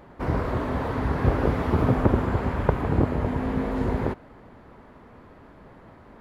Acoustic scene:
street